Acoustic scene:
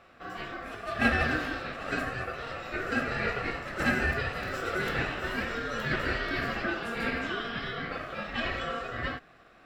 crowded indoor